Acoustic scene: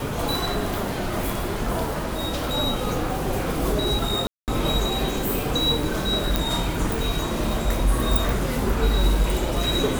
subway station